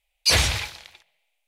Hit Impact Sword
blade, game, hit, knife, medieval, slash, sword, sword-hit, sword-swing, torture, video-game